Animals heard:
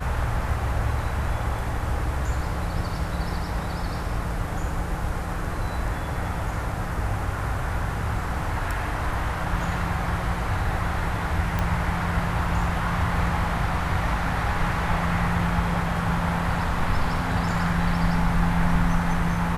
Black-capped Chickadee, Common Yellowthroat